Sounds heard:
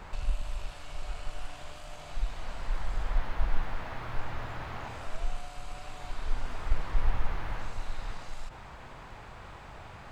engine